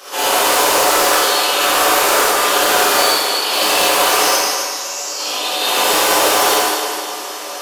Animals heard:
American Crow, Northern Parula, Red-eyed Vireo